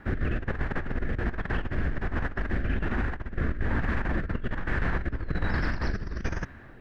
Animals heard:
Black-throated Blue Warbler, Eastern Wood pewee, Red-eyed Vireo